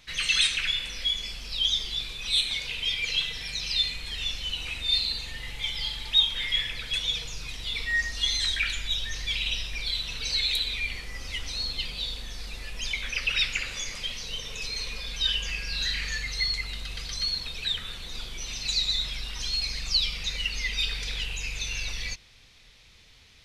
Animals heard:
Apapane, Hawaii Akepa, Iiwi, Japanese Bush Warbler, Omao, Warbling White-eye